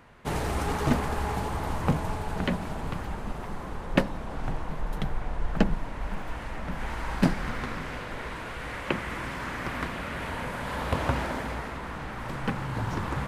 3/8/2011 - Fifth day
This recording and the previous one (Walking to Santiago) mainly capture our footsteps in two different points in the way from Pedrouzo to Santiago. What is interesting is to hear to the difference between them.
While in the first part we are walking through a rural ambient, as we are getting closer to Santiago we begin to hear more and more cars and more signs of "industrial civilization".
Listening to the arrival recording you can imagine the somehow disappointing image of entering to Santiago de Compostela between roads and highways.
The recording was made with a Zoom H4n.